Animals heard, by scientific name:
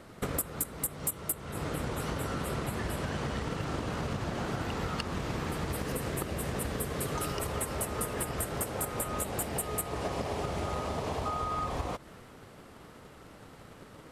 Yoyetta celis